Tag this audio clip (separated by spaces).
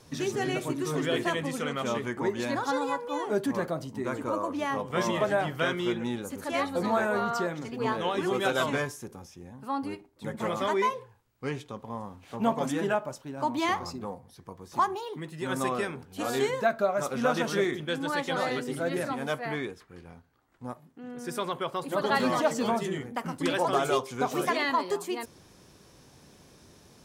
vocal-ambiences localization-assets interior stock-exchange